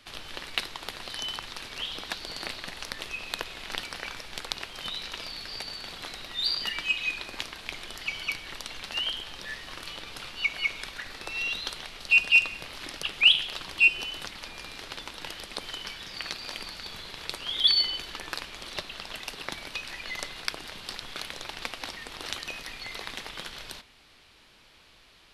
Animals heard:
Apapane, Iiwi